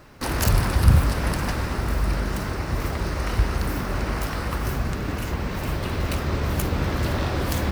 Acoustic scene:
residential area